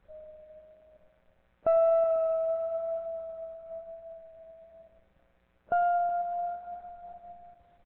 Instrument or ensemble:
electric guitar